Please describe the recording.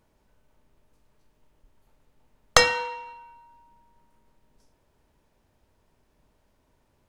pan slam
frying pan falling